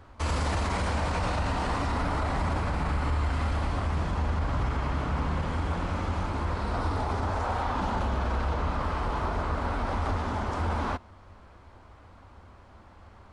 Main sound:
car